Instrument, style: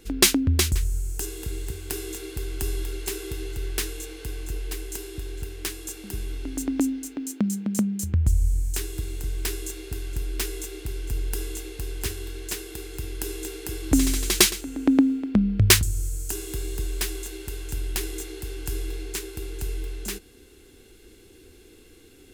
drum kit, latin